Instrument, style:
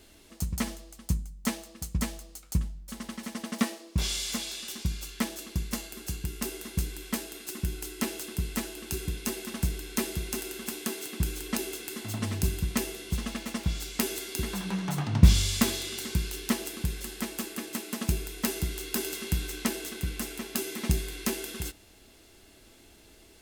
drum kit, dance